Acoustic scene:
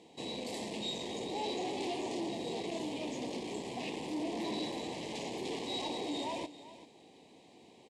subway station